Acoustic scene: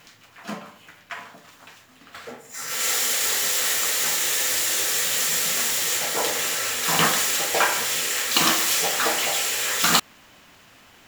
restroom